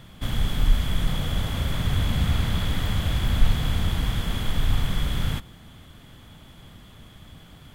2006 04 16 frogs colliure france
Sitting down in a river bed at sundown, I record the symphony of frogs around me. You can hear two species of frogs (one much lower in frequency than the other). A door slams, and they all shut up for a bit, then they start again, all at once. Recorded with the m-audio microtrack and soundman binaural microphones.
I managed to take a picture of one of the frogs the next day: